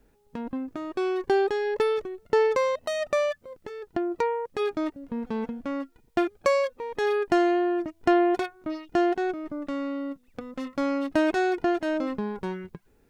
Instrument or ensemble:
acoustic guitar